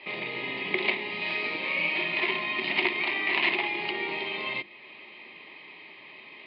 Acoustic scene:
cafe